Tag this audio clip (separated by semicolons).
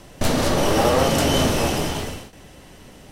factory; field-recording; machines